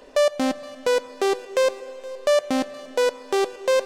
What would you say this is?
Good for any kind of edm type of music.
Enjoy :)
house, techno, progressive